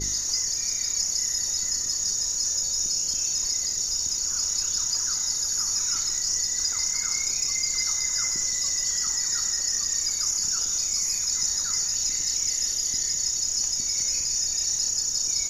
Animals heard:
Black-faced Antthrush, Dusky-capped Greenlet, Goeldi's Antbird, Gray-fronted Dove, Hauxwell's Thrush, Rufous-fronted Antthrush, Thrush-like Wren